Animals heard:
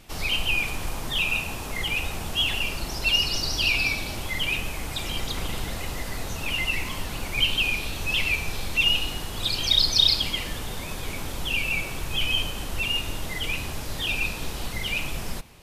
American Robin, Mourning Warbler, Ovenbird, Rose-breasted Grosbeak, Yellow-rumped Warbler